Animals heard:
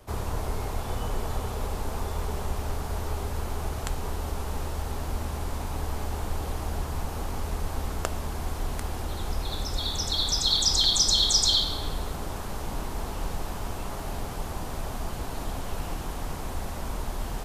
Hermit Thrush, Ovenbird